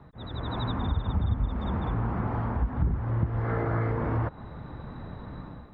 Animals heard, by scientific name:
Teleogryllus emma